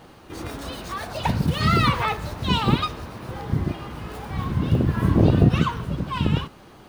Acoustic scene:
park